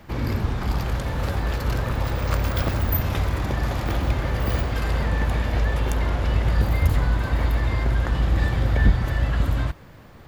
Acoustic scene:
street